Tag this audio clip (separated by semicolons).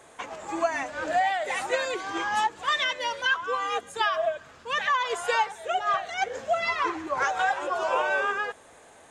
Nigeria; School; Street